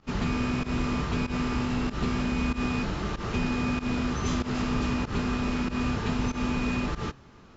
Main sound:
slide rail